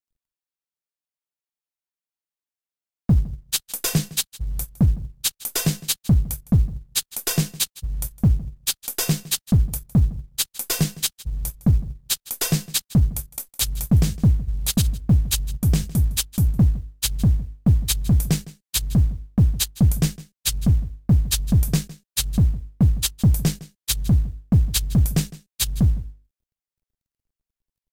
alger-drums
full drums track of El Salpôv's Alger track
track, full, alger, drums